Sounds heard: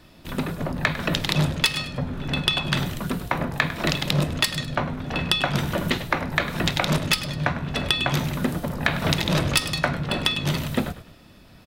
mechanisms